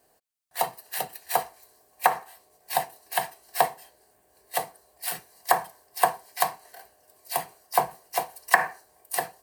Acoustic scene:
kitchen